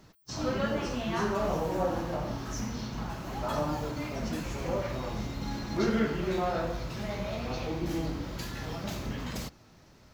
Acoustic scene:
restaurant